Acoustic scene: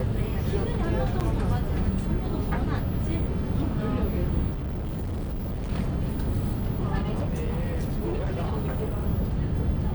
bus